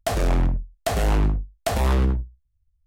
Another kick I found from my project backup files. 2013-2014 Stuff.
Created by me from a default drumazon 909 sample, used a wide variety of effects from both FL Studio and Apple Logic Studio.
hardstyle, kick